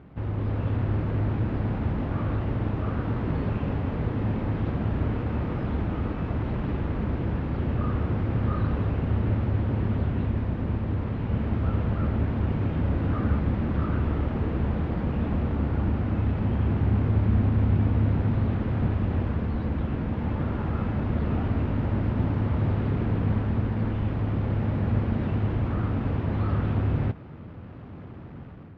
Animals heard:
American Crow, Red-eyed Vireo